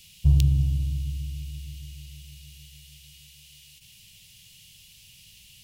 Dirty Tony's Tom 16'' 057
This is the Dirty Tony's Tom 16''. He recorded it at Johnny's studio, the only studio with a hole in the wall! It has been recorded with four mics, and this is the mix of all!
punk, pack, tonys, drumset, real, realistic, tom, dirty, drum, kit, raw, set, 16